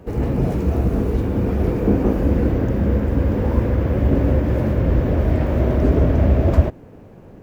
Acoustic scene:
subway